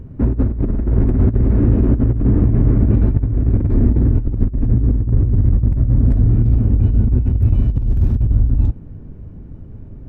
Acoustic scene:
car